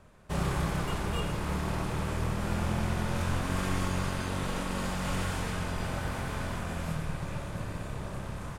traffic medium Haiti horn honks
traffic, Haiti, medium, horn, honks